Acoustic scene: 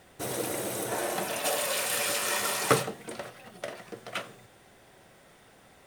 kitchen